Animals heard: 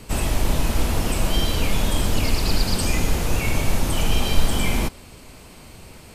American Robin, Black-throated Blue Warbler, Blue Jay